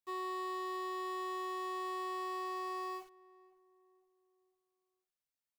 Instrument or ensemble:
accordion